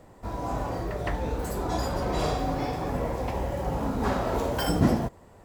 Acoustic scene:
restaurant